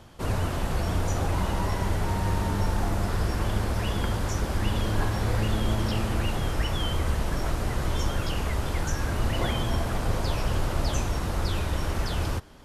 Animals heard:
Melodious Blackbird